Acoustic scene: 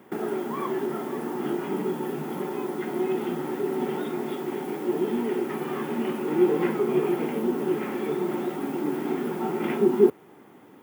park